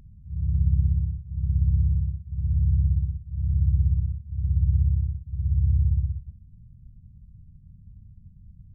Long multisamples of a sine wave synthesized organ with some rich overtones, great singly or in chords for rich digital organ sounds.